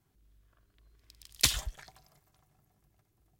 Very quick Splash and squishy sound
Dirty sounding squishing sound made with an orange being pressed very close to the mic. it instantly explodes. Used for exploding brains.
Long, Splash, blood, brain, dirty, effect, exploding, fruit, gross, slush, sound, splat, splatter, squick, squish, squishy